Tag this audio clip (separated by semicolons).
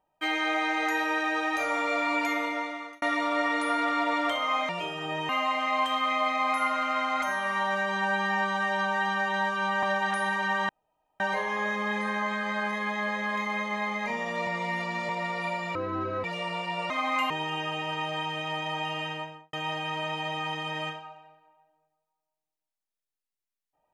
chords; melodic; spirit; harmony; angel; mysterious; ethereal; voices; soft